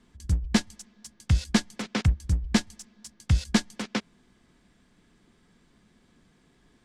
duppyHipFunk04 120bpm
Hip-hop funk style beat with reverberating snare
120bpm, beat, break, breakbeat, drum, funk, hip, hop, loop